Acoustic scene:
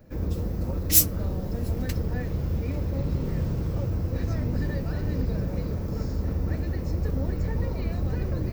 car